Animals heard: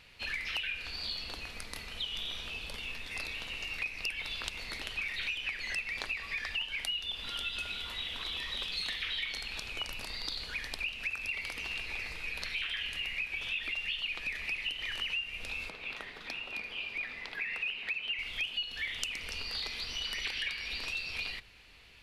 Hawaii Amakihi, Iiwi, Omao, Red-billed Leiothrix